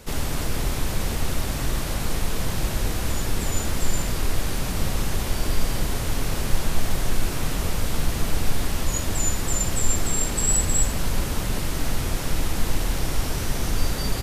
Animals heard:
Black-throated Green Warbler, Golden-crowned Kinglet